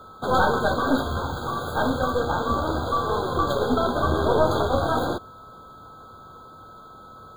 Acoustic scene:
crowded indoor